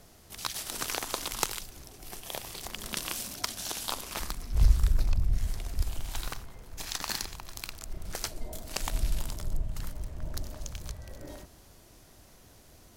abandoned-ballroom-110414-007-walking-through-leaves
In/around an abandoned ballroom not far from Berlin.
Walking through high untouched piles of dry leaves.
crunch, leaves, rhythmic